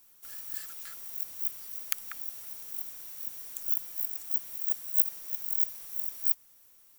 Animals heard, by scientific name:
Metrioptera saussuriana